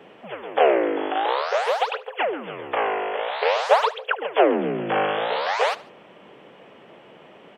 Indigenous-3 LOOP
This is an experimental loop from the production of song recording "Indigenous Creature" and remains unused. It originates from our own playing of hand drum then highly FX'd.
Hearing is seeing
drums, Rhythm, loop, electronic